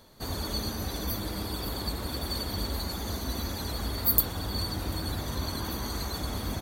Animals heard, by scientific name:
Caedicia simplex